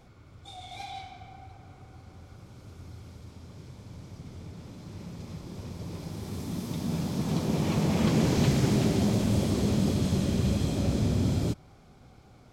Steam-Train Molli - with whistle and arrival
Steam-Train Molli from Kühlungsborn (Germany) with whistle...
recorded in Jun/2015 on zoom H2 with buildin microphones
cut ´n fades over Audacity
molli, steam, train